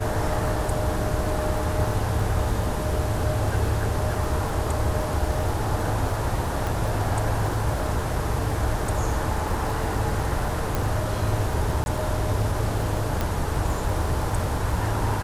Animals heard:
American Robin